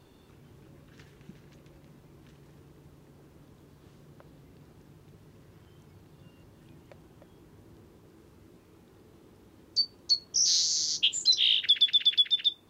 Sherman Sparrow08aug2005
melospiza-melodia, song-sparrow